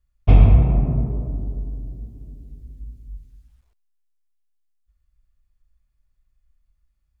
spotlight-stereo
large searchlight turning on in medium outdoor space. to make effect sound closer increase low-end. 2-channel stereo.
floodlight, movie-feature